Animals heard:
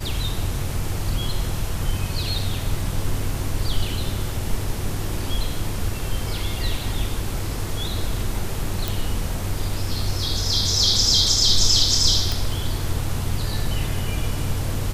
Blue-headed Vireo, Hermit Thrush, Ovenbird